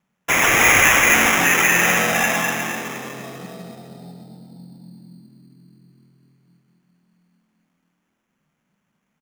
BS Wobble 13
metallic effects using a bench vise fixed sawblade and some tools to hit, bend, manipulate.